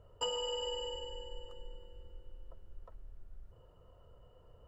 Toy records#17-B3-03
Complete Toy Piano samples. File name gives info: Toy records#02(<-number for filing)-C3(<-place on notes)-01(<-velocity 1-3...sometimes 4).
Enjoy!
toypiano, toy, hifi, samples, sample, studio, instrument